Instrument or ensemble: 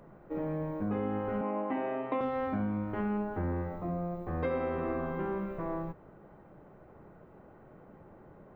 solo piano